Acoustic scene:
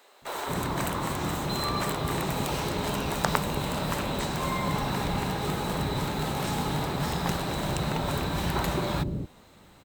subway station